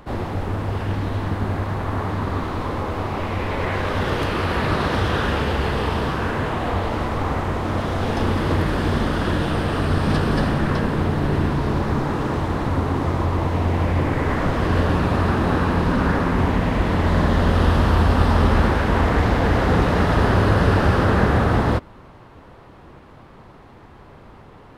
Budapest Thruway
Sound of the M3 thruway near the border of Budapest.
thruway, cars, budapest